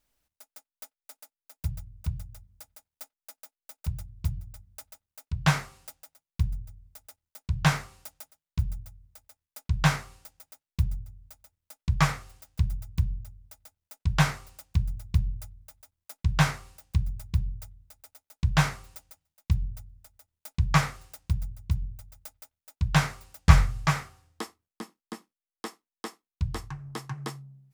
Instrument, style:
drum kit, afrocuban